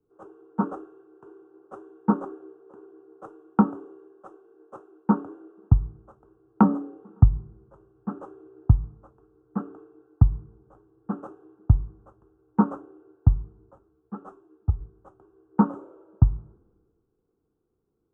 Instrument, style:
drum kit, jazz